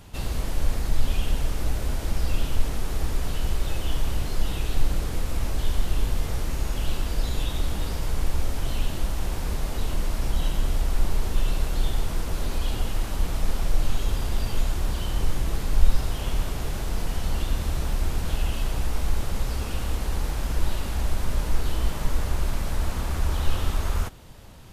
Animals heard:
Black-throated Green Warbler, Red-eyed Vireo